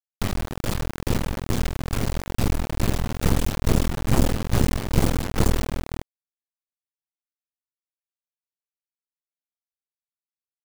Rhythmic beating on the outside of a washing machine which is a great way to sound like a mechanical device is malfunctioning. Lots of samples in this set with different rhythms, intensities, and speeds. This sounds like a washer rocking in place.
Recorded on a Yeti Blue microphone against a Frigidaire Affinity front-loading washing machine.